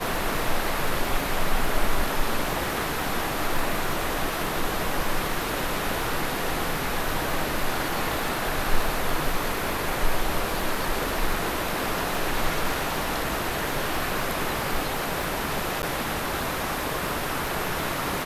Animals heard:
unidentified bird